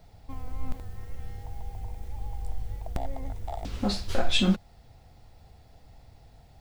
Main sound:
mosquito